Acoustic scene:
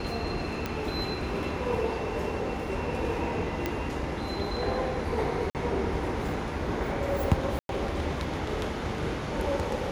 subway station